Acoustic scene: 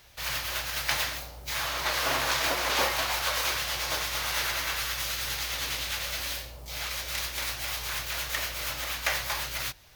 restroom